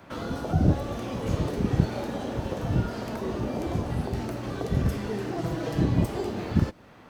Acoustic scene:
crowded indoor